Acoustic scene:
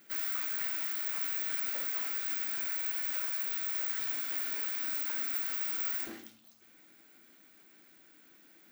restroom